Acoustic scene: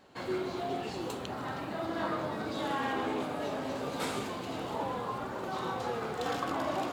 crowded indoor